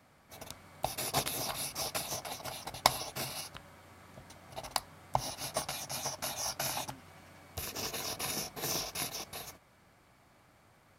Mono recording of a person writing on paper in a room. Recorded with a Rode NT1 condenser large diaphragm microphone from a 5cm distance. University West 2009 in Sweden.
classroom, students, university, west, writing